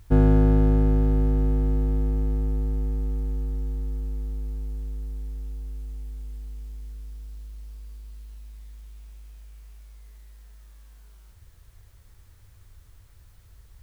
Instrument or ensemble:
fm piano